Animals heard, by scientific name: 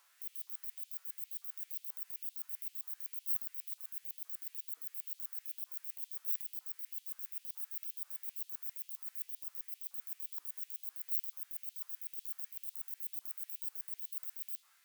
Metrioptera saussuriana